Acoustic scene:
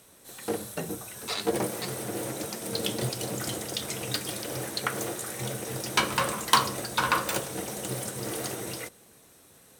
kitchen